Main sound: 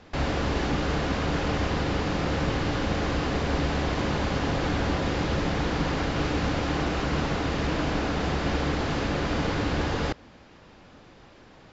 fan